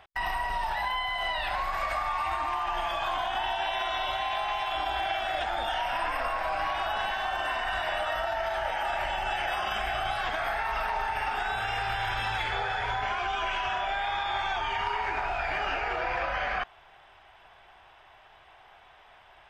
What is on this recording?
Cyclists Protest in June 2014, Chile